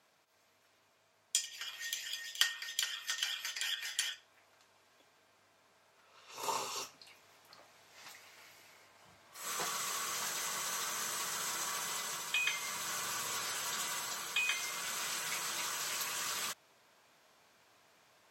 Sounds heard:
cutlery dishes, phone ringing, running water